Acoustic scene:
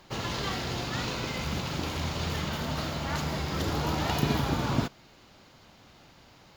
residential area